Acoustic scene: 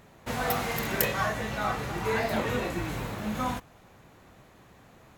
crowded indoor